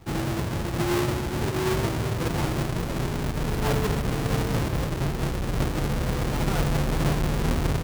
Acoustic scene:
subway